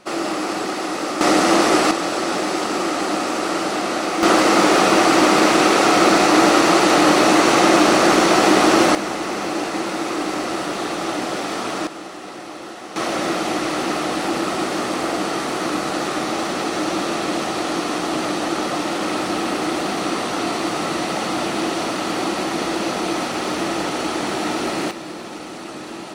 KETTLE BOIL R
Stereo Recording of A Kettle Boiling_R_Some Background noise